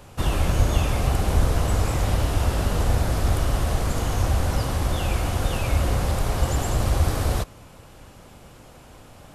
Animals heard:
Black-capped Chickadee, Tufted Titmouse